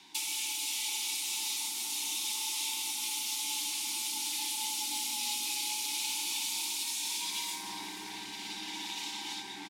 circular saw at a construction site
* circular saw for cutting stone on a construction site
* ambient noise: birds, voices, construction site
* distance to source: ~8m
* height above source: ~5m
* Post processing: none
* microphone: Samson C01
* cables: 2x 6m Sommer SC-THE Stage 22, Hicon Connectors
circular-saw, construction, construction-machine, construction-site, cutting, saw